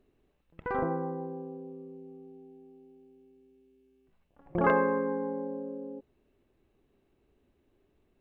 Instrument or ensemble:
electric guitar